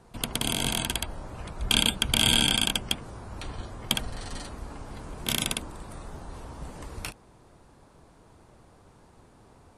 thuja squeaking in wind4
thujas squeaking in the wind and rubbing against a wooden fence not-processed. recorded with a simple Olympus recorder
wind, tree, squeak